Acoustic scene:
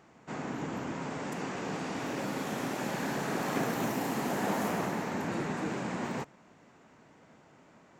street